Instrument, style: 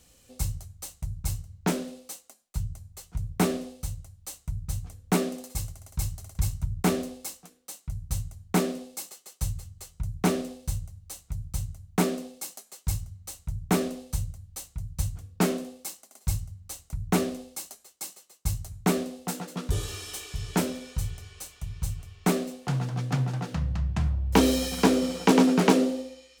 drum kit, hiphop